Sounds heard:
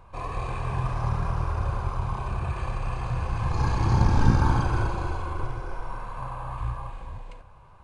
animal